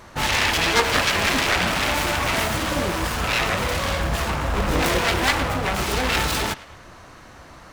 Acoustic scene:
cafe